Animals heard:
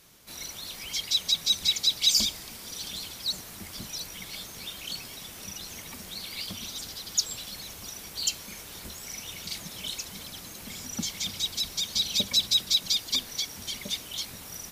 Scarlet-chested Sunbird, White-browed Sparrow-Weaver